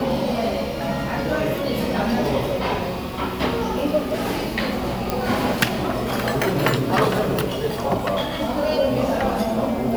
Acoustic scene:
crowded indoor